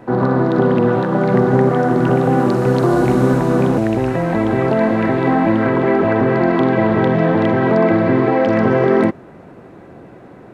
OHC 454 - Cavernous
Cavernous Cave Synth Beat Soundscape Glitch
Beat, Cave, Cavernous, Glitch, Soundscape, Synth